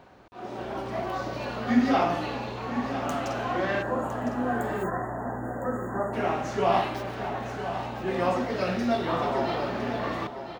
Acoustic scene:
crowded indoor